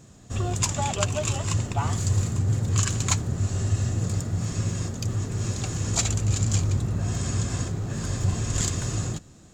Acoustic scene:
car